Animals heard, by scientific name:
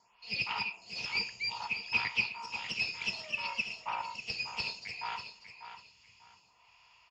Dendropsophus minutus, Dendropsophus nanus, Leptodactylus podicipinus, Physalaemus albonotatus, Pithecopus azureus, Scinax fuscovarius